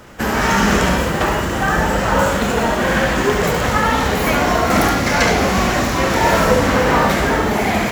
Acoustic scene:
crowded indoor